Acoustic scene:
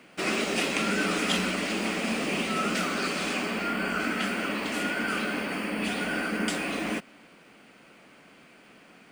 park